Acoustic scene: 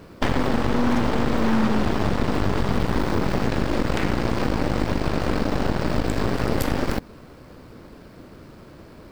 residential area